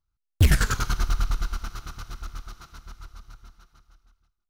A synthesized high tech warp drive sound to be used in sci-fi games. Useful for when a spaceship is initiating faster than light travel.
sci-fi, warp, warp-drive, hyperdrive, futuristic, sfx, gaming, game, videogames, ftl, gamedeveloping, video-game, indiedev, gamedev, spaceship, indiegamedev, warpdrive, high-tech, games, science-fiction